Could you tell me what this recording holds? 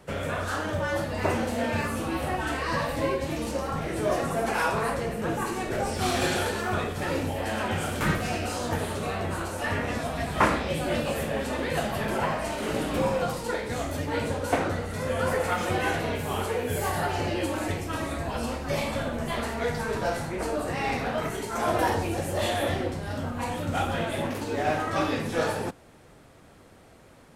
cafe - takk, northern quarter, manchester
Cafe in the northern quarter, Manchester